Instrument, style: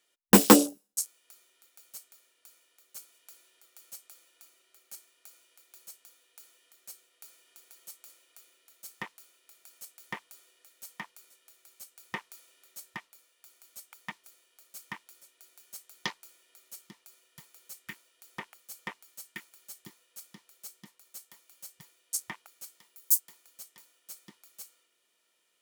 drum kit, afrocuban